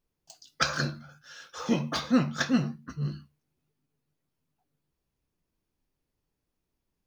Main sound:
throat clearing